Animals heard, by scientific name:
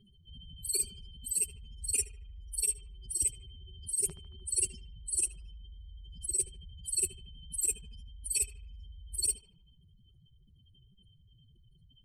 Pholidoptera macedonica